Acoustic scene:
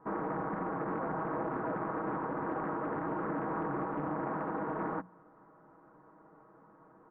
park